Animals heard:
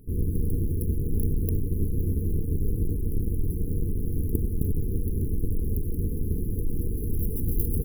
Blackburnian Warbler, Ovenbird